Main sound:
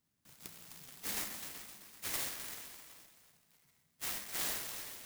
sniff